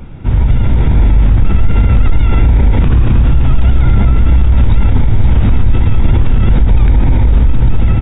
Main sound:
mosquito